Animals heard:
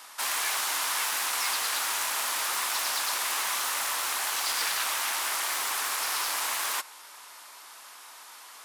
American Goldfinch, White-breasted Nuthatch